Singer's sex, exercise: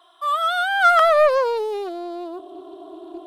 female, scales